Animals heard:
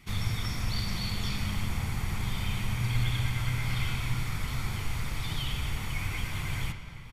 American Robin, Indigo Bunting, Red-eyed Vireo, White-breasted Nuthatch